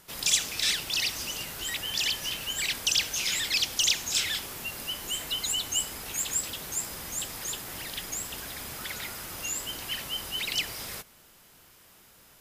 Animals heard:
Red-cheeked Cordonbleu, Sulphur-breasted Bushshrike, White-browed Sparrow-Weaver